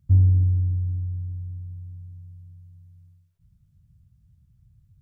Tom2-Soft3
These are samples I have recorded in my rehearsal room/studio. It's not a fancy studio, but it's something. Each drum is recorded with an SM57 on the top head and an SM58 on the resonant head, which have been mixed together with no phase issues. These samples are unprocessed, except for the kick drum which has had a slight boost in the 80hz region for about +3db to bring out that "in your chest" bass. The samples are originally intended to be used for blending in on recorded drums, hence why there aren't so many variations of the strokes, but I guess you could also use it for pure drum programming if you settle for a not so extremely dynamic and varied drum play/feel. Enjoy these samples, and keep up the good work everyone!
drum, snare, studio, unprocessed, 24, hard, bit, kick, tom, medium, recorded, sample, soft, erkan, instrument, floor, bass, dogantimur